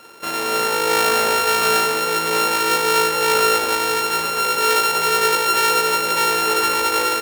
Suspense Strings (Cinematic)
I created this track in GarageBand using cinematic strings (Violins).
The strings build up to some kind of reveal/climax. 18 seconds in length. Thanks.
Bulent Ozdemir